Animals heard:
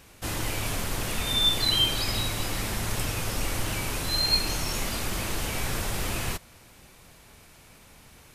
Black-headed Grosbeak, Hermit Thrush